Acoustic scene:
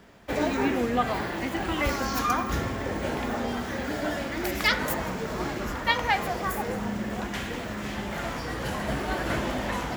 crowded indoor